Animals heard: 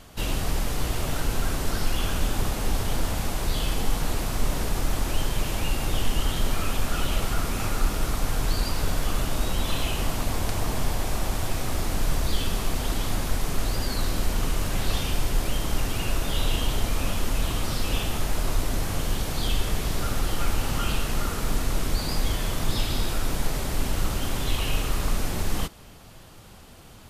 American Crow, Eastern Wood pewee, Red-eyed Vireo, Scarlet Tanager